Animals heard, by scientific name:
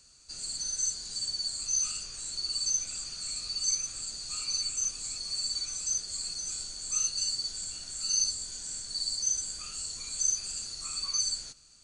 Boana albomarginata